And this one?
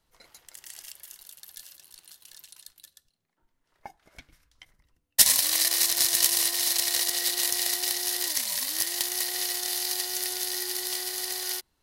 Coffee grinder
Filling a coffe grinder with coffee beans and grinding. Recorded with a Zoom H1.
beans, brewing, cafe, coffee, coffee-machine, espresso, grinder, grinding, italian, italy